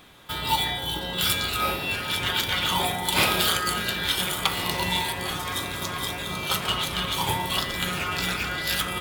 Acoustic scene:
restroom